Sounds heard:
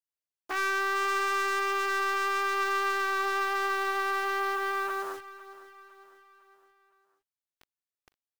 trumpet, brass instrument, musical instrument, music